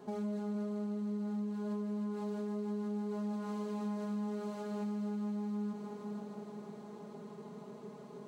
07-flutepad TMc
chorused stereo flute pad multisample in 4ths, aimee on flute, josh recording, tom looping / editing / mushing up with softsynth